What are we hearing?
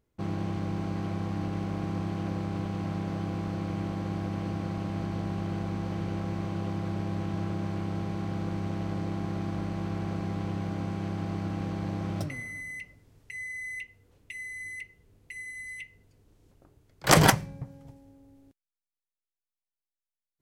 Microwave switched on, runs, beeps and opened
cooking, kitchen, microwave